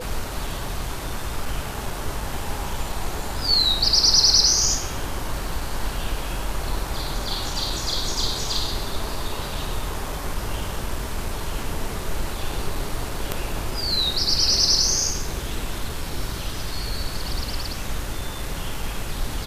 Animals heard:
Black-throated Blue Warbler, Black-throated Green Warbler, Blackburnian Warbler, Ovenbird, Red-eyed Vireo